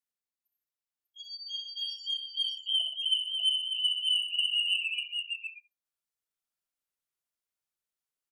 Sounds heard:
bird vocalization and bird call and bird song, bird, wild animals, animal